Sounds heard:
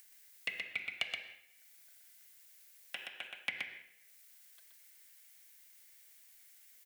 knock, door, domestic sounds and home sounds